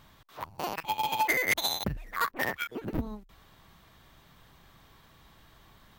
FreakenFurby Glitch 32
Samples from a FreakenFurby, a circuit-bent Furby toy by Dave Barnes. They were downsampled to 16-bit, broken into individual cues, edited and processed and filtered to remove offset correction issues and other unpleasant artifacts.
freakenfurby, glitch, electronic, toy, furby, circuit-bent